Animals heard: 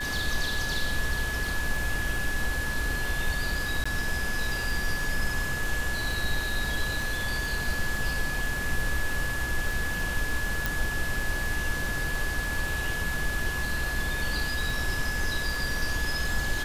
Ovenbird, Winter Wren